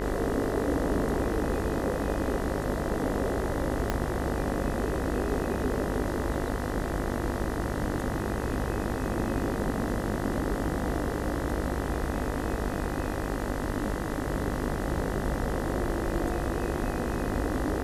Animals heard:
Tufted Titmouse